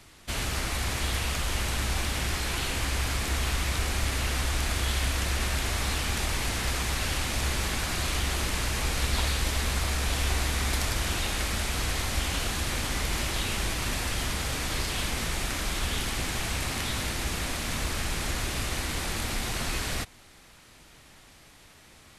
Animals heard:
Red-eyed Vireo